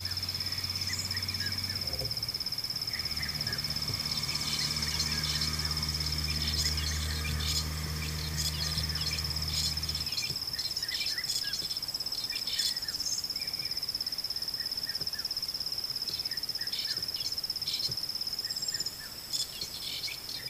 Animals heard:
Fork-tailed Drongo